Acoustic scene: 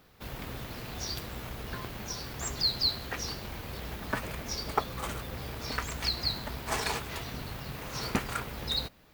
park